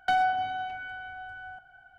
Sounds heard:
piano, keyboard (musical), musical instrument, music